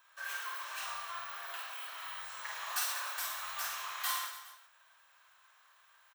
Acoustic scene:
cafe